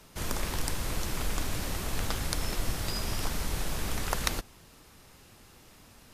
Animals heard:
Black-throated Green Warbler